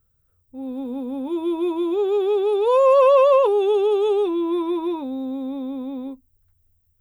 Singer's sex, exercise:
female, arpeggios